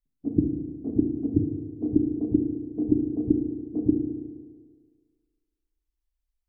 Beating human heart
beating, heart, Human